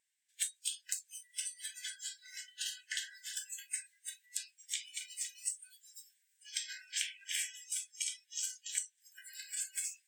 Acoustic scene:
restroom